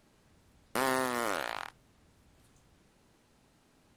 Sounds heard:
fart